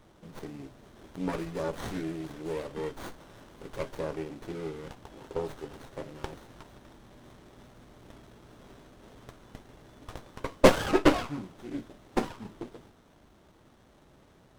Sound of a person eating with their mouth open in an office environment. Speech has been removed.